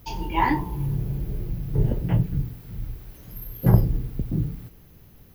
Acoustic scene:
elevator